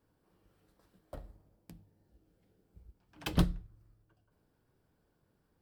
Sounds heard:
door open close, footsteps